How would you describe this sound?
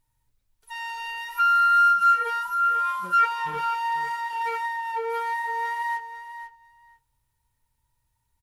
Part of the Good-sounds dataset of monophonic instrumental sounds.
instrument::flute
note::F
octave::5
midi note::65
good-sounds-id::3185
Intentionally played as an example of bad-richness